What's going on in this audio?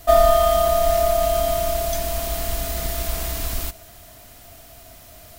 PliersBottom2-SM58-8inAway
Struck from the bottom again whilst hanging vertically from 1 wire, the 11 1/2" bowl were struck on the bottom with the needlenose pliers, with the Shure SM58 mic held approximately 8" away from the interior of the bowl.
11-5inchBowl, struckWithPliers